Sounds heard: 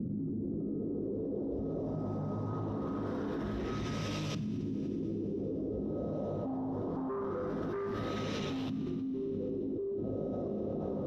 phone ringing, vacuum cleaner